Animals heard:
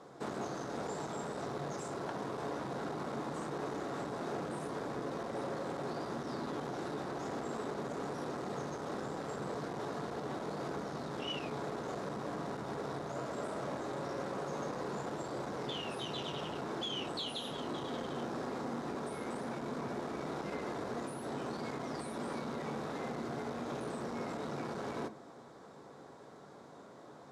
Golden-faced Tyrannulet, Steely-vented Hummingbird, Yellow-backed Oriole